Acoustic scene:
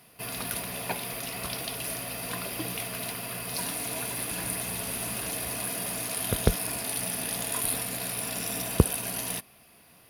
restroom